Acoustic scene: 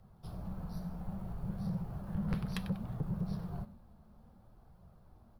park